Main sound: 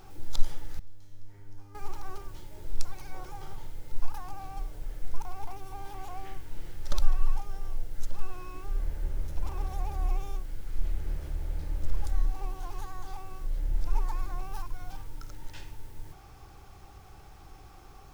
mosquito